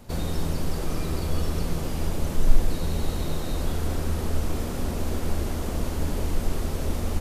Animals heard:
American Crow, Winter Wren